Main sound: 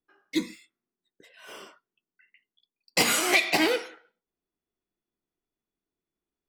cough